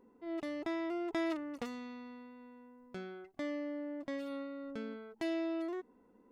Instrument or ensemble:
acoustic guitar